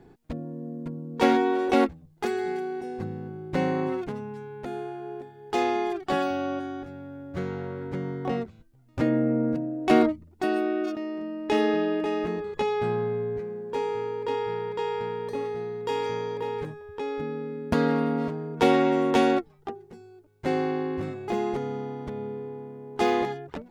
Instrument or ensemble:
acoustic guitar